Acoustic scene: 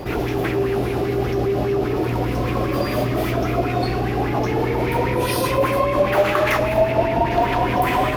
subway